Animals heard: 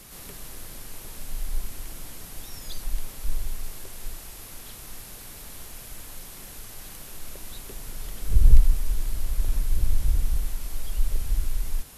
Hawaii Amakihi, House Finch